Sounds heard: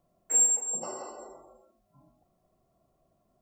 squeak